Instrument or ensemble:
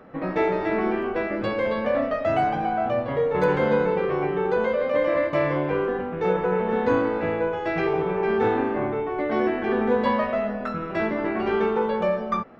solo piano